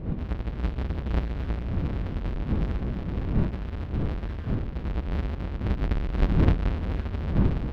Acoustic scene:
park